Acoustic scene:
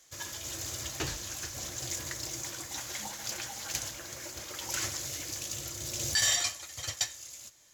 kitchen